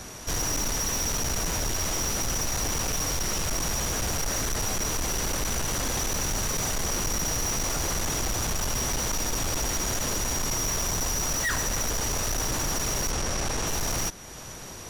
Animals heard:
Black-tailed Oriole